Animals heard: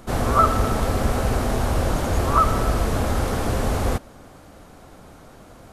Canada Goose